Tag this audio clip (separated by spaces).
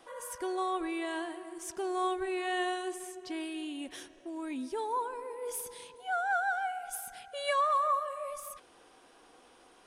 goth sing woman female walz soprano singing female-vocal whimsical